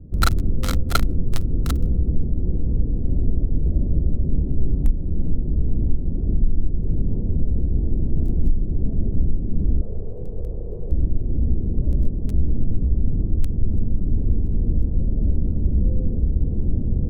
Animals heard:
American Crow, Hermit Thrush